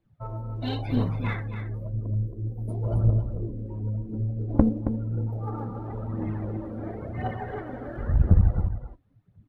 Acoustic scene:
subway station